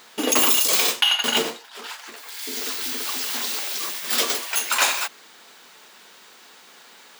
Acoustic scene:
kitchen